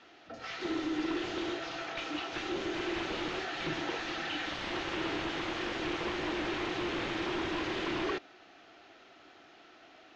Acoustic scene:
restroom